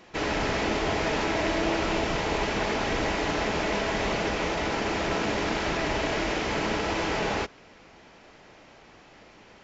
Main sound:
fan